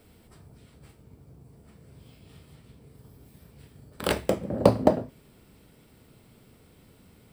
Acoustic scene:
kitchen